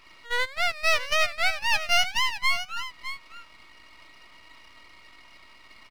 sonokids-omni 25
abstract, analog, analogue, beep, bleep, cartoon, comedy, electro, electronic, filter, fun, funny, fx, game, happy-new-ears, lol, moog, ridicule, sonokids-omni, sound-effect, soundesign, speech, strange, synth, synthesizer, toy, weird